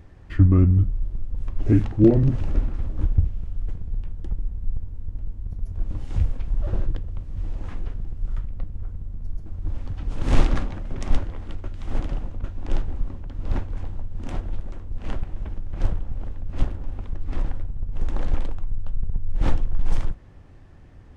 a plastic sheet being bent repeatedly but with some high frequencies eliminated